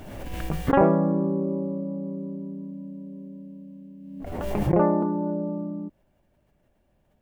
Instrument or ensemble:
electric guitar